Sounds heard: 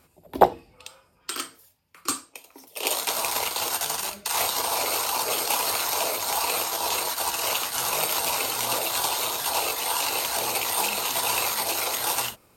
coffee machine